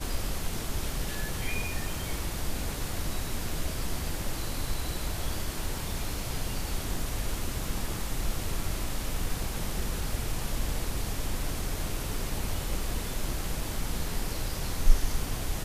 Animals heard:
Hermit Thrush, Winter Wren